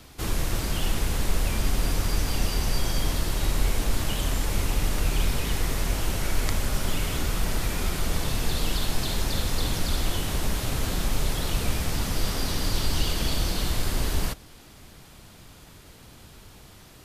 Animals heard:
Dark-eyed Junco, Hermit Thrush, Ovenbird, Red-eyed Vireo, Yellow-rumped Warbler